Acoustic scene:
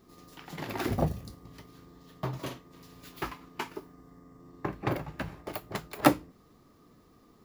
kitchen